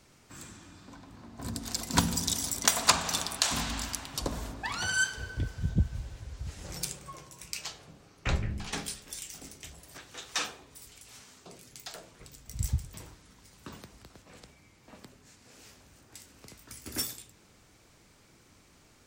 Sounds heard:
door open close, footsteps, keychain